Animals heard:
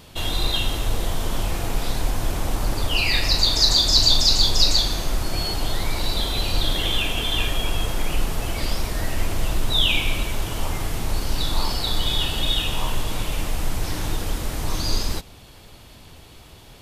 Ovenbird, Rose-breasted Grosbeak, Veery, White-throated Sparrow